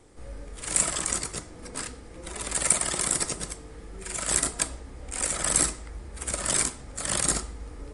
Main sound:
motorcycle